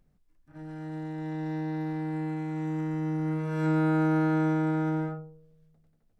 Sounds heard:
bowed string instrument, musical instrument, music